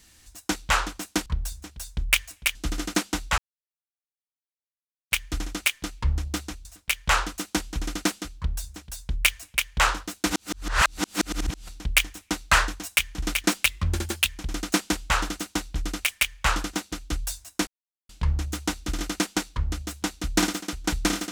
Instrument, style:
drum kit, latin